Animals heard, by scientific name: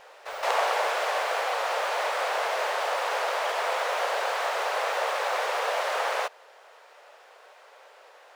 Poecilimon nobilis